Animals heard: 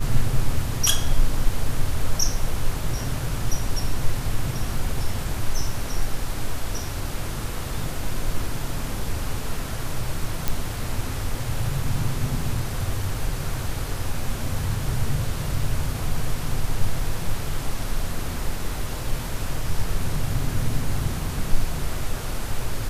Red Squirrel